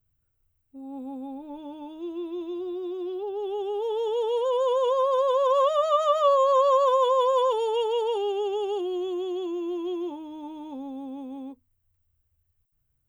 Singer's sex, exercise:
female, scales